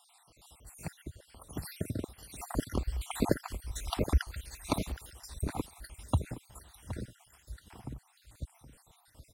footsteps in snow 3
footsteps, steps, winter